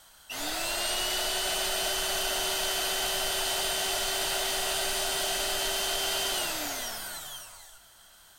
BEAT10MT
A sample of my Sunbeam Beatermix Pro 320 Watt electric beater at high speed setting #5. Recorded on 2 tracks in "The Closet" using a Rode NT1A and a Rode NT3 mic, mixed to stereo and processed through a multi band limiter.
electric, beater, appliance, kitchen